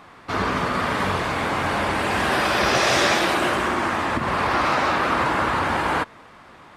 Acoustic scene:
street